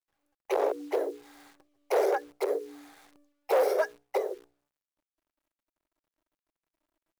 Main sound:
cough